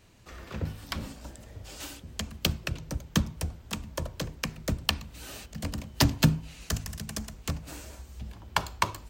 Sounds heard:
keyboard typing